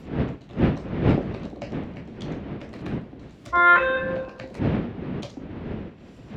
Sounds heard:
keyboard typing, phone ringing